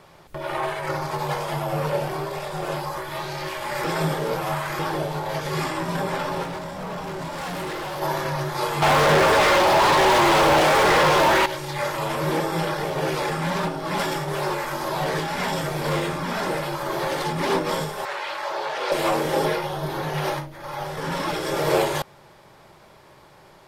Sound of the leather of the hand drum.Recorded with a Zoom H1.
drum, hand, stick